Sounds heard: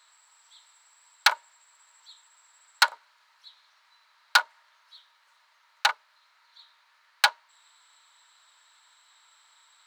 hammer, tools